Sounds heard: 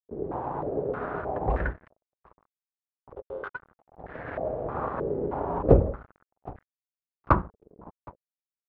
sliding door, motor vehicle (road), vehicle, door, domestic sounds and home sounds